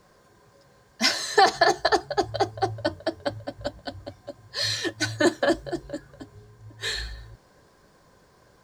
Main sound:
laughter